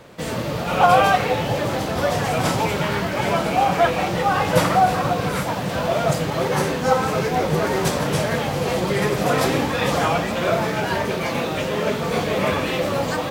130720 Trogir 17Gradska 4824
Stereo recording of a crowded café on a small square in the center of the Croatian town of Trogir.
Ther recorder is situated in an enclosed alcove in a wall, facing the café and the tables.
It is a quiet summer evening, lots of tourists from all over the world are sitting at the tables.
Recorded with a Zoom H2 with a mic-dispersion of 90°